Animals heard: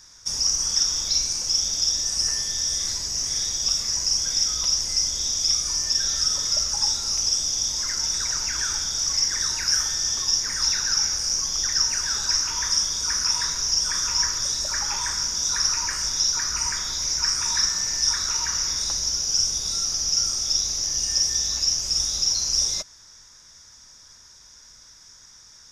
Collared Trogon, Hauxwell's Thrush, Russet-backed Oropendola, Screaming Piha, Thrush-like Wren